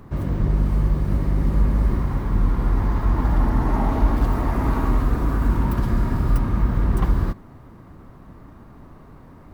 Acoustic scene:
car